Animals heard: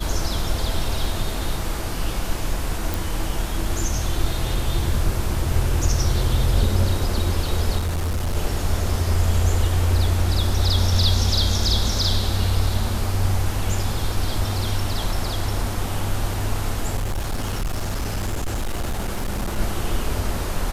Black-capped Chickadee, Blackburnian Warbler, Ovenbird